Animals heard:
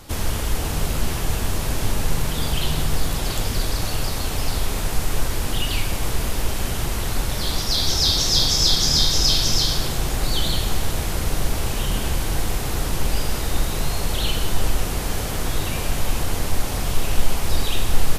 Eastern Wood pewee, Ovenbird, Red-eyed Vireo